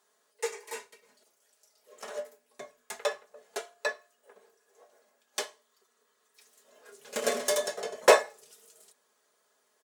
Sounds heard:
sink (filling or washing), domestic sounds and home sounds